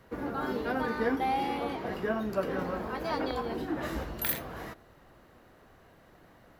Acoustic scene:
crowded indoor